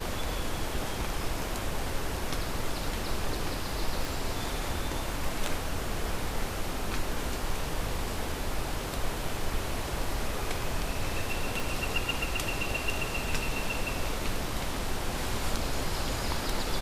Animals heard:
Northern Flicker, Song Sparrow